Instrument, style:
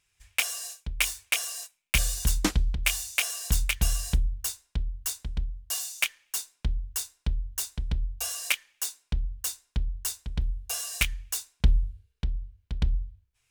drum kit, funk